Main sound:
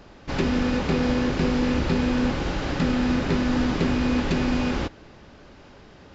slide rail